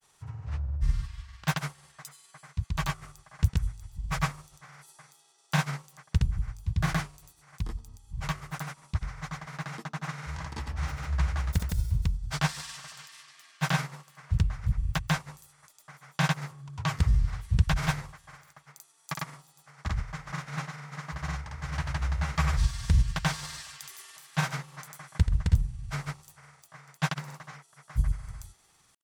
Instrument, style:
drum kit, rock